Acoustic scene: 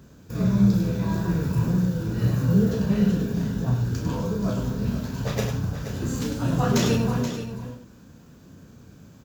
crowded indoor